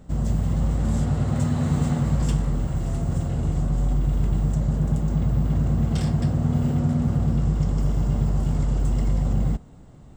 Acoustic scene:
bus